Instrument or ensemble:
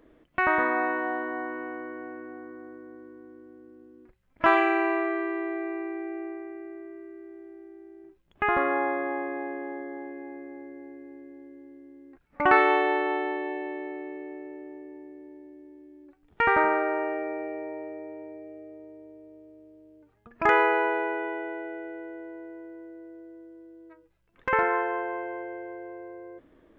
electric guitar